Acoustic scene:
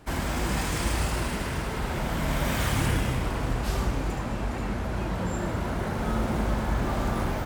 street